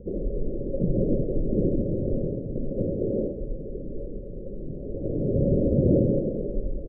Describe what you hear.
Thai Island Beach II
A longer recording of the waves lapping at the sandy shoreline.
tropical, relaxing, nature, waves, seafoam, ocean